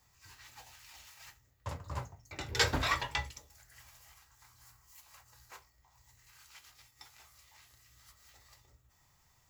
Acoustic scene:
kitchen